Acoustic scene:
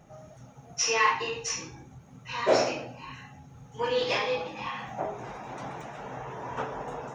elevator